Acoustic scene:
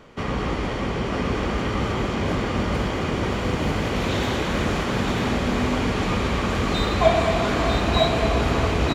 subway station